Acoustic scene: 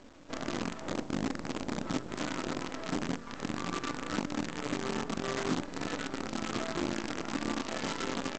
street